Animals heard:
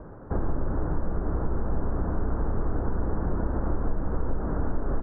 Black-throated Green Warbler, White-throated Sparrow